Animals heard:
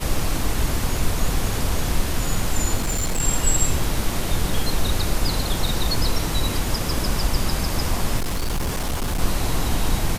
Black-and-white Warbler, Golden-crowned Kinglet, Swainson's Thrush, Winter Wren